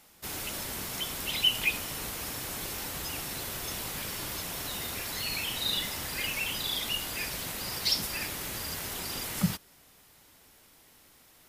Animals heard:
African Paradise-Flycatcher, Common Bulbul, White-browed Robin-Chat